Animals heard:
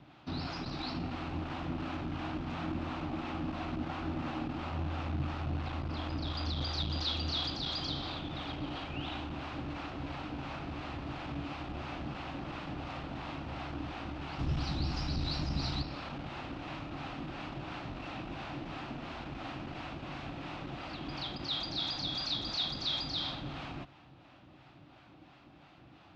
American Goldfinch, Common Yellowthroat, Ovenbird